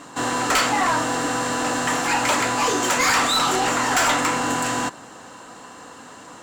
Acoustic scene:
restroom